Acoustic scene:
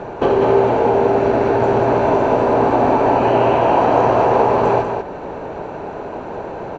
car